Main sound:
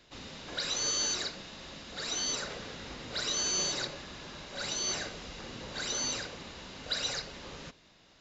slide rail